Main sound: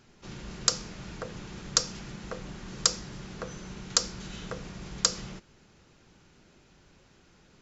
valve